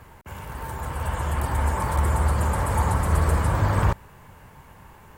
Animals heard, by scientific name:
Microcentrum rhombifolium